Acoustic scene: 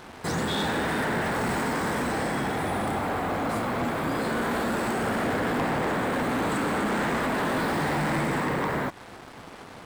street